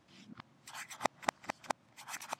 Short, soft, clicks and scratches that have been reversed. Recorded using a Mac computer microphone.